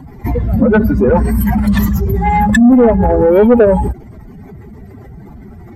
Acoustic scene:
restaurant